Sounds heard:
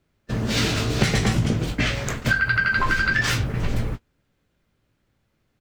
phone ringing